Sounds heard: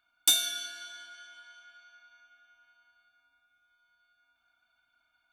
hi-hat, cymbal, percussion, musical instrument, music